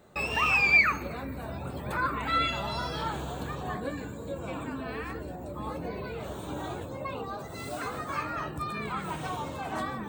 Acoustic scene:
park